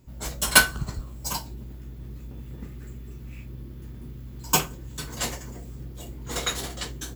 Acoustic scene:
kitchen